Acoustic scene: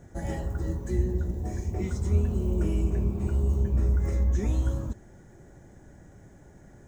car